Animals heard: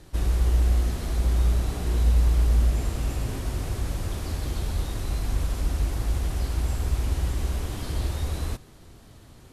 American Goldfinch